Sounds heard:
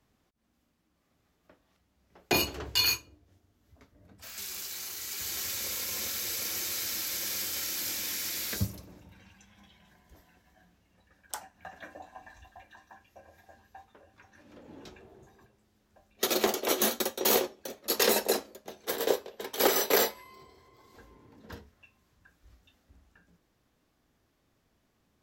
cutlery dishes, light switch, running water